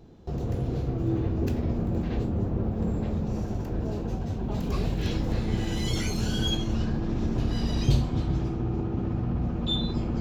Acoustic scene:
bus